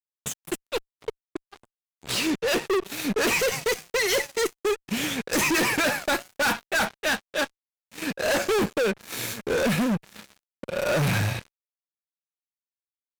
Man laughing hard
Man laughs his lungs out
funny, happy, hard, laugh, man